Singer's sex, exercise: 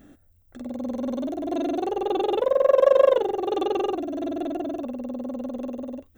female, arpeggios